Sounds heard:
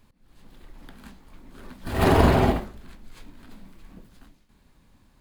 livestock and farm animals and working animals, animal